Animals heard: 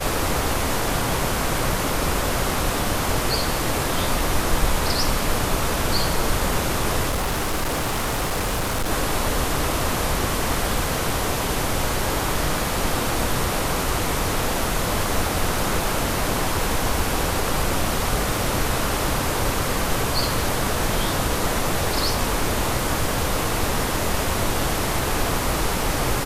Dusky Flycatcher